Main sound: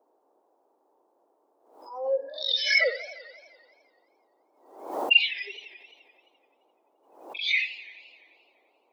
sneeze